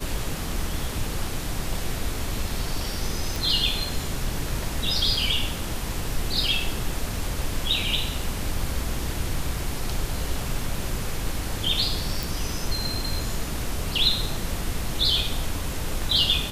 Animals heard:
Black-throated Green Warbler, Red-eyed Vireo